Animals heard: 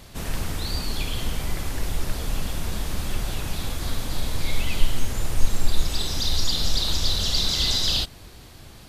Blackburnian Warbler, Eastern Wood pewee, Ovenbird, Red-eyed Vireo